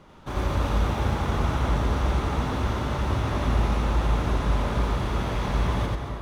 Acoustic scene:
street